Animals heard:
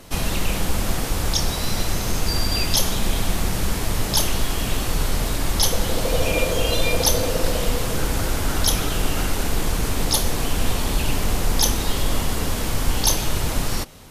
Black-throated Green Warbler, Hermit Thrush, Pileated Woodpecker, Red-eyed Vireo, Unknown Mammal